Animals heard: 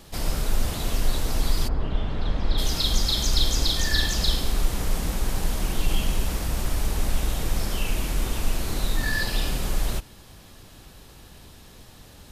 Black-throated Blue Warbler, Blue Jay, Ovenbird, Red-eyed Vireo